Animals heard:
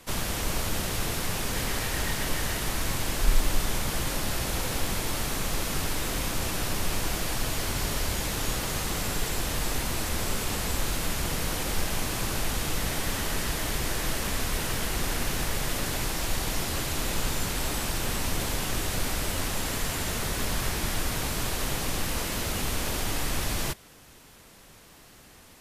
Golden-crowned Kinglet, Steller's Jay